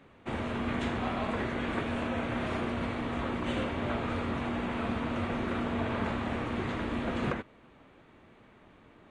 Airport Baggage Conveyor with Background Voices
Luggage being handled via an automatic, mechanized conveyor system to bring baggage to the arrivals. (1:08)
crowded, electric, noisy